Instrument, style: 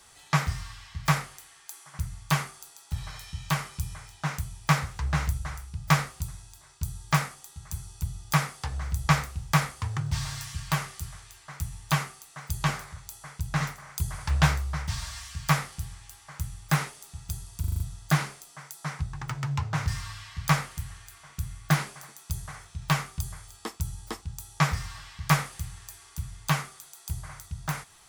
drum kit, funk